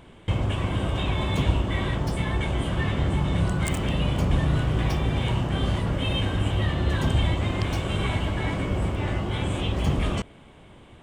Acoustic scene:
bus